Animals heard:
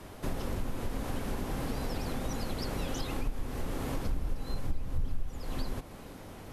Hawaii Amakihi, Warbling White-eye, Yellow-fronted Canary